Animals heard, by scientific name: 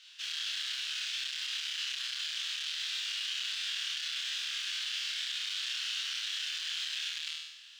Chorthippus dichrous